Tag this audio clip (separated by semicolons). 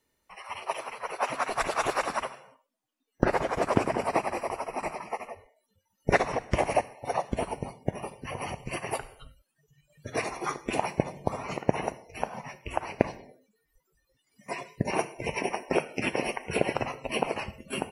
paper; writting; pencil